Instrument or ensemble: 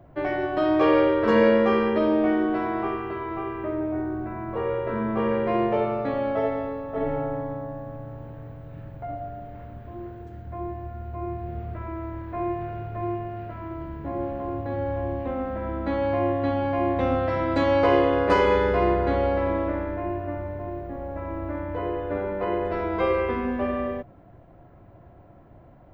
solo piano